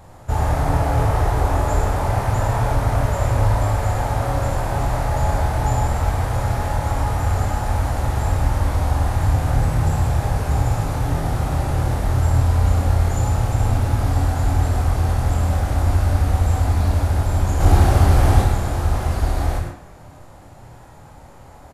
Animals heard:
Black-capped Chickadee